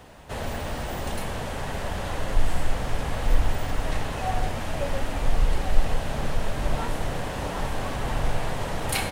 Excruciatingly long and unexpected wait at the drive thru anticipating the return of the capsule via pneumatics.
bank, drive-thru, idlng, tube, waiting